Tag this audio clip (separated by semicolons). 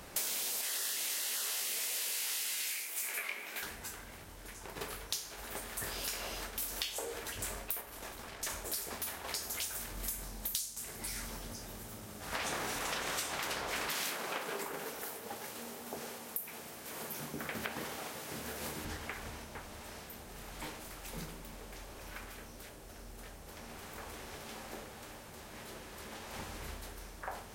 ambient; bath; bathroom; shower; stereo; water; wc